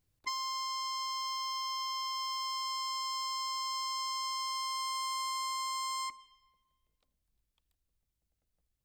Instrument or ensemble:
accordion